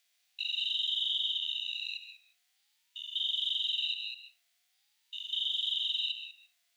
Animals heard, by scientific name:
Teleogryllus mitratus